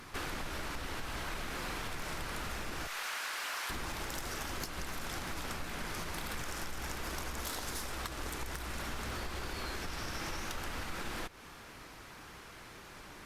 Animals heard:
Black-throated Blue Warbler